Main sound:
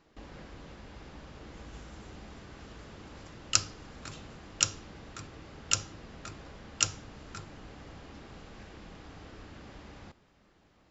valve